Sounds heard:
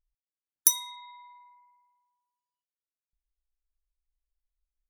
chink and clink, glass